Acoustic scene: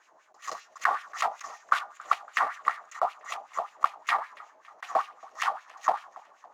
kitchen